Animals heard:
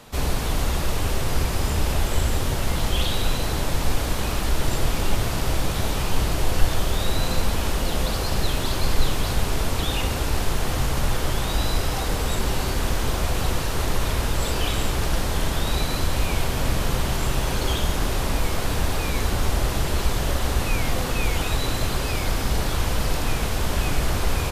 Common Yellowthroat, Eastern Wood pewee, Red-eyed Vireo, Tufted Titmouse